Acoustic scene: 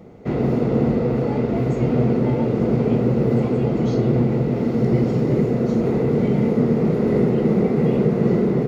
subway